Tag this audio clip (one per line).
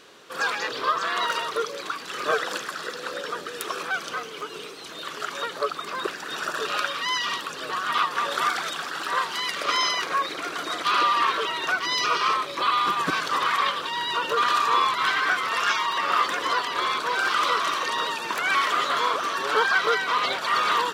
ambient
birds
field-recording
geese
goose
nature
reservoir
water